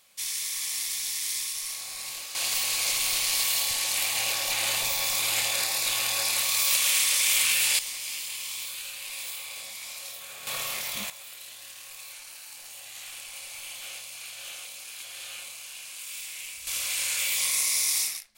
Razor Shaver Electric
The sound of my electric razor/shaver.